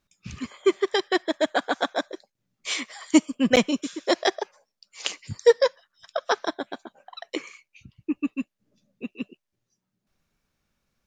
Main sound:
laughter